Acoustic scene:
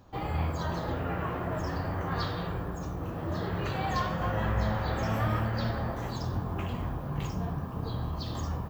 residential area